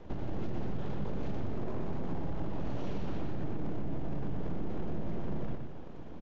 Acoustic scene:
bus